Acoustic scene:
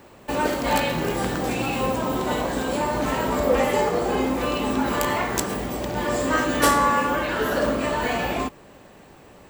cafe